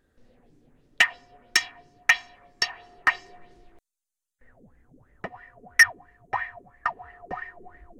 Treard Justine 2014-2015 SON-ENREGISTRER-3
Tracks> Add new> stereo tracks
Paste the third sound interesting
Insert a blank space 0.2 second between the two sounds.
Select the first sound
Effect> wahwah> LFO Frequency 1.5, dep LFO Phase 0 , Depth 70% , Amplify 10, and
30 shift wah.
Select the second sound
Effect> wahwah> LFO Frequency 1.5, dep LFO Phase 0 , Depth 60% , Amplify 10, and
0 shift wah.
spring, metal, echo